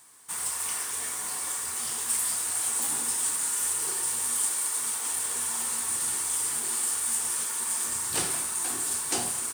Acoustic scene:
restroom